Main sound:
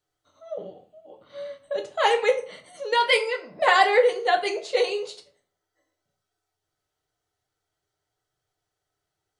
crying